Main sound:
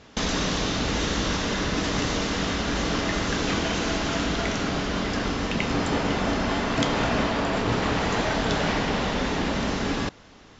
pump